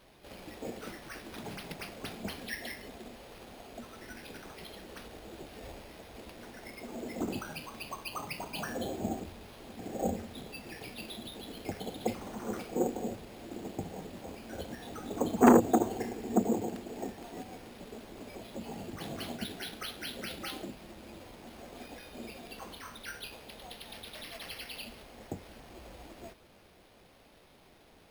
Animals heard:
African Emerald Cuckoo, Brown Woodland-Warbler